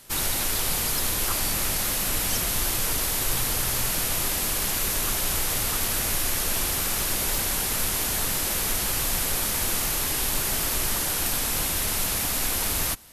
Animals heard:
Erckel's Francolin, Eurasian Skylark, Hawaii Amakihi